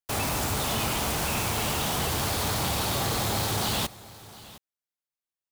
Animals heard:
American Robin, Ovenbird, Red-eyed Vireo